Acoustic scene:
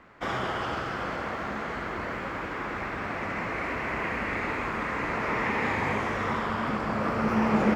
street